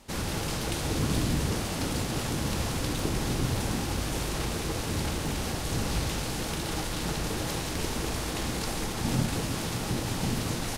Korea Seoul Rain Rooftop
alarm, alert, bell, city, field-recording, korea, korean, rain, raining, ringing, rural, seoul, south-korea, southkorea, thunder, thunderstorm